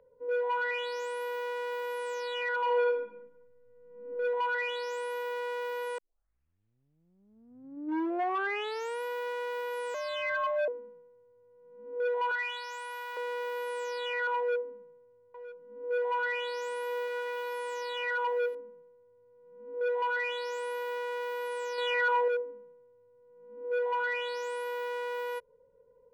Itchy Ass Crack
I think I just didn't give a crap when I was naming this sound xD Its annoying, like that itch you just can't scratch!
bee, buzz, annoying, oscillating, fly